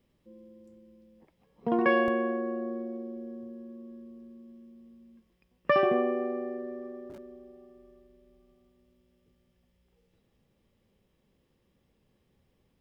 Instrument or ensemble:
electric guitar